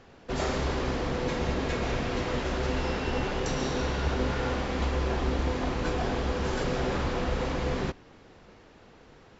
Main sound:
fan